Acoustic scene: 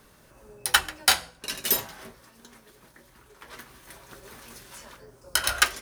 kitchen